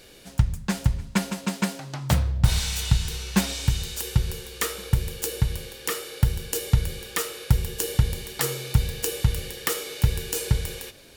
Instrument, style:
drum kit, latin